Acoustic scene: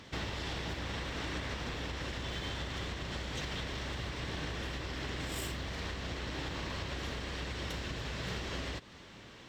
street